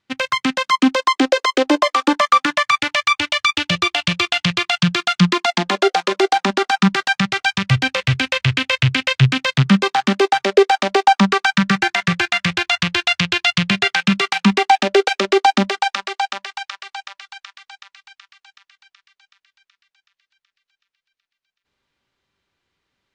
Happy Trance - Bass Chord Progression (Arp2) - 120Bpm
Part of the Happy Trance pack ~ 120 Bpm
These is an original, rhythmatic, catchy bass riff in arpeggio chords, ready to be looped & built upon